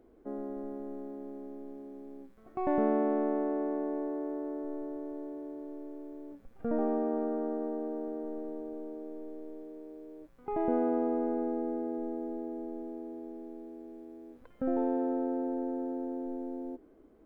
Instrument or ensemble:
electric guitar